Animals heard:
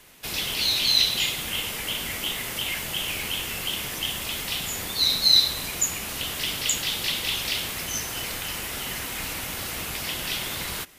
Black-collared Apalis